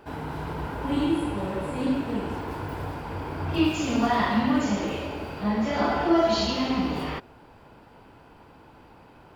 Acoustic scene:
subway station